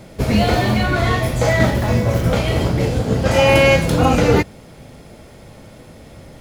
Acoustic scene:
crowded indoor